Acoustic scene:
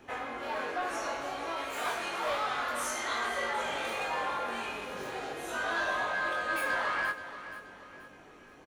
crowded indoor